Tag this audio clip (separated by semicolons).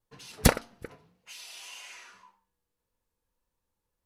pressure; one-shot; billeter-klunz; power-hammer; metalwork; 1bar; tools; exhaust-vent; crafts; labor; 80bpm; machine; motor; air; work; forging; blacksmith